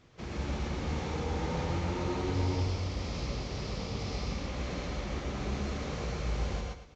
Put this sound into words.
traffic med around city square cuba
traffic and people hummin around big open city square in Havana
city, cuba, med, square, traffic